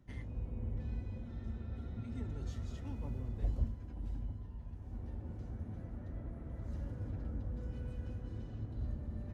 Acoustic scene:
car